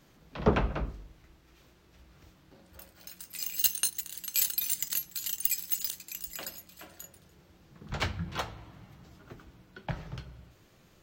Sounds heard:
door open close, footsteps, keychain, wardrobe drawer open close